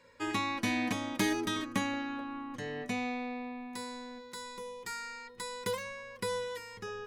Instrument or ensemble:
acoustic guitar